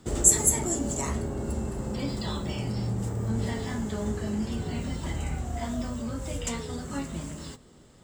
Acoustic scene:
bus